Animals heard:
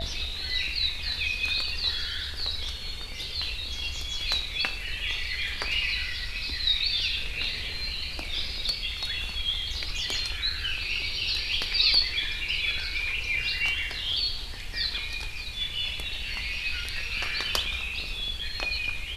Hawaii Amakihi, Iiwi, Red-billed Leiothrix, Warbling White-eye